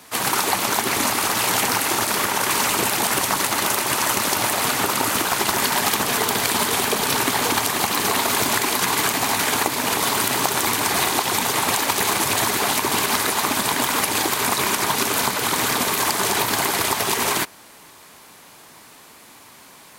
Recorded on a sunny day in southern Arizona hillside near Box Creek Cayon using a ZOOM 2